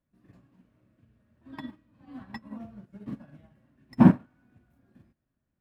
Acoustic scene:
crowded indoor